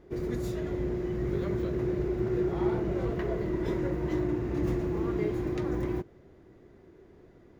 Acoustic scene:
subway